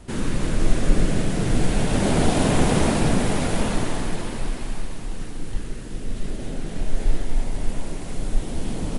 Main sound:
waves